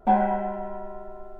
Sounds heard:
gong, percussion, musical instrument, music